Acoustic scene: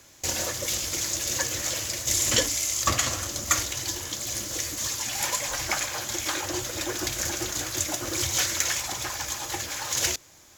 kitchen